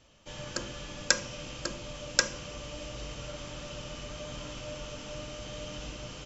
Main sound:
valve